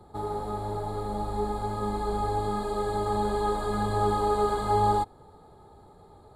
An ethereal sound made by processing a acoustic & synthetic sounds.